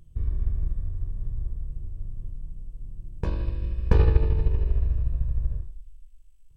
2017 03 20 INDUSTRIAL SPRING IR SESSION IMPROVED
Third recording of industrial springs. This time I build a pretty decent pickup for them and recorded through a better preamp
ir, reverb, shot, spring, ring, steel, iron, metal, industrial, impulse, response, convolution, fx, bell